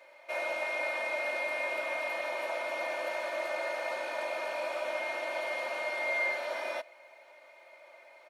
A plane launching. Recorded with an iPhone.